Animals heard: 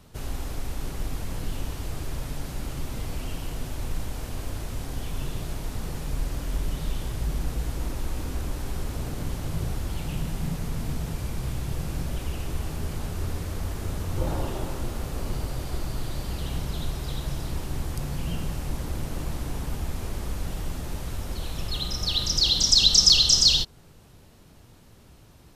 Ovenbird, Pine Warbler, Red-eyed Vireo